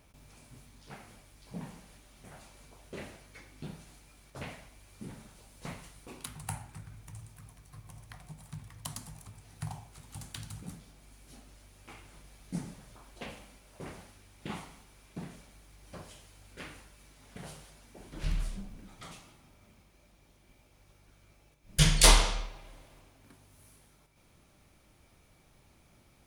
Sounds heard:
door open close, footsteps, keyboard typing